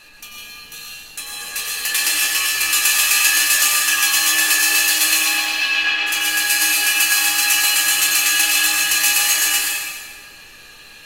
SchoolBell Regenboog Sint-Jans-Molenbeek Belgium
Sound of the school bell form 'De Regenboog' school in Sint-Jans-Molenbeek, Brussels, Belgium.
Belgium, Sint-Jans-Molenbeek, School-Bell